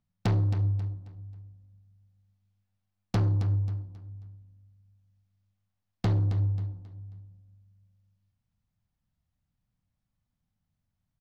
Ganon Mid Tom Drum
Mid tom drum hit with ringing EQ'd out